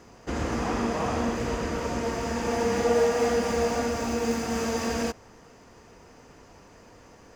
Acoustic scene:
subway station